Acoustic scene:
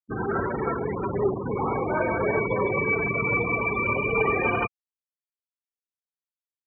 subway station